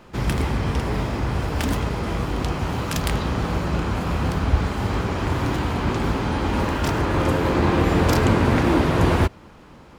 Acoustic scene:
residential area